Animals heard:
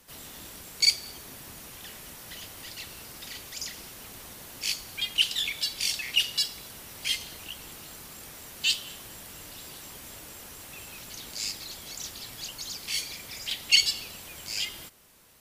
Fork-tailed Drongo, White-browed Sparrow-Weaver